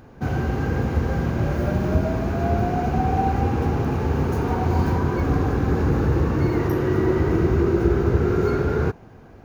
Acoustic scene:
subway